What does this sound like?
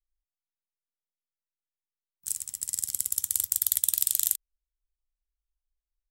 Beads-Pulled-by JGrimm
Various zipping sounds. Great for cartoon animation vids.
USES: Cartoon car driving off. Robot movements. Titles, words, and letters sliding from the side of the screen.
Use the zipping sound of the beads being pulled to create a feeling of something moving from here to there by editing the sound.
-[ RECORDING INFO ]-
Created by pulling a long strand of Christmas Tree beads in my hands while in front of the mic.
STUDIO MIC: AT4033
RECORDED IN: Adobe Audition 3
MASTERED: Using EQ, Compressed, Noise Gated, and Normalized to -.1
*NO CREDIT IS EVER NEEDED TO USE MY SAMPLES!
car, cartoon, robot, sounds